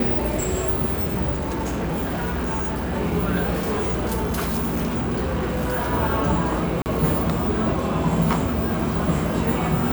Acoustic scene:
cafe